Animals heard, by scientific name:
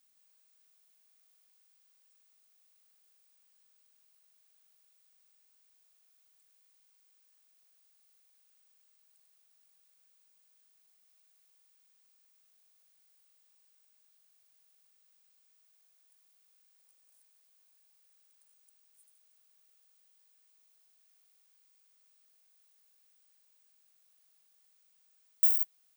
Isophya rectipennis